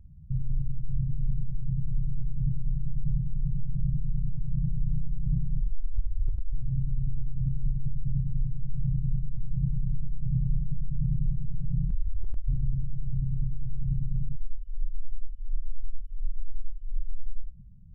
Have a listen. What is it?
Here we are again. In the machine room of Worlds largest container freighting, namely ' M/S Emma Maersk'. Ihave presented machine room Before and thought you had got enoigh of such sounds, but it seems as you never get enough! Alright then. In this clip you have come closer to the real machine room in the meaning that you don't hear the main Engine only, but also enormous diesel Engines for generating the many MWatts for generating electrical colour, Engines for the tap water and many other needs. You can't spend many minutes in Emma's gigantic machine room, you'll get tinnitus